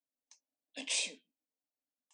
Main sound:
sneeze